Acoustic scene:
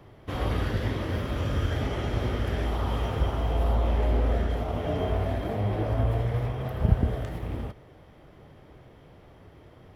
residential area